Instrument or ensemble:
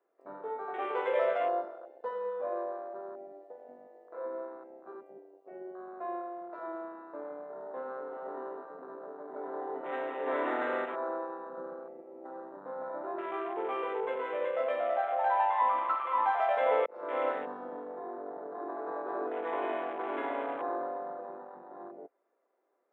solo piano